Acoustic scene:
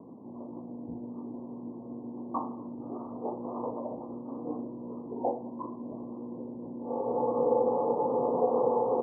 restroom